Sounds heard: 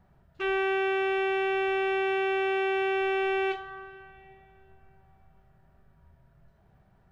organ, keyboard (musical), musical instrument, music